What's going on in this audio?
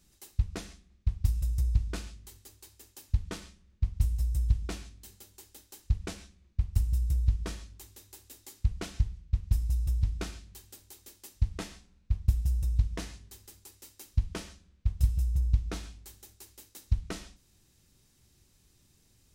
mLoops #9 174 BPM
A bunch of drum loops mixed with compression and EQ. Good for Hip-Hop.
Compressed, EQ, Electronic, Hip